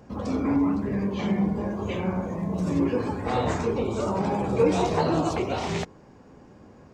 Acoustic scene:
cafe